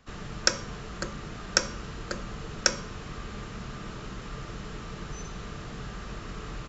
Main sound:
valve